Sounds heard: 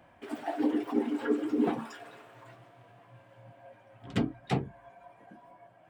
door open close, toilet flushing